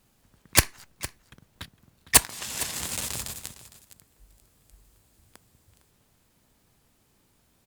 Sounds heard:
fire